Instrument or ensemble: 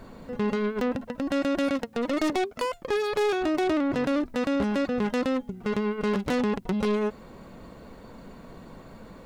acoustic guitar